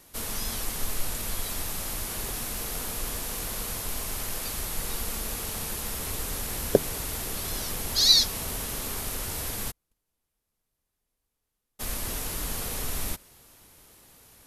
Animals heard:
Hawaii Amakihi